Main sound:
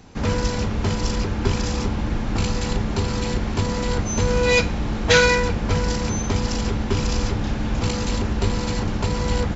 slide rail